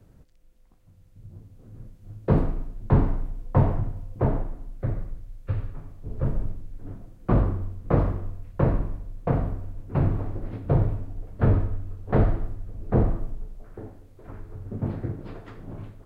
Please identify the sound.
Binaural field-recording of my upstairs neighbors stomping from early in the morning until late in the afternoon. The recording is made in the bathroom, so, you can hear an interesting reverb and resonances.
binaural, stomp, neighbors, field-recording